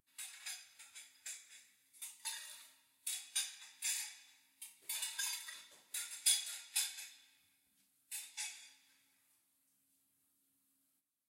SonicSnap JPPT5 KitchenPlates
Sounds recorded at Colégio João Paulo II school, Braga, Portugal.
kitchen, Portugal